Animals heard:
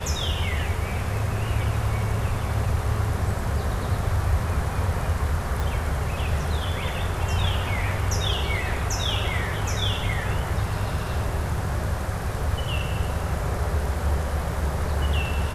Baltimore Oriole, Northern Cardinal